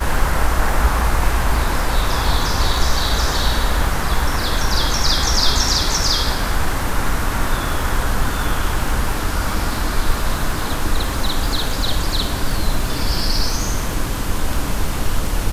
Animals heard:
Black-throated Blue Warbler, Blue Jay, Ovenbird